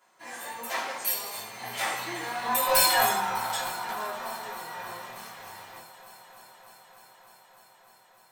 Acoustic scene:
restaurant